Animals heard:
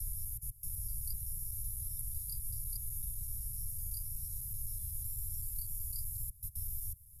Amazonian Motmot, Hauxwell's Thrush, Rufous-fronted Antthrush